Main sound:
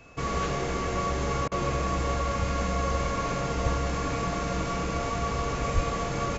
fan